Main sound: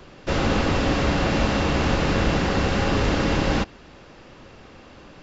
valve